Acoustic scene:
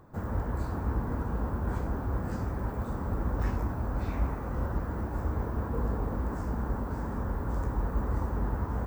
park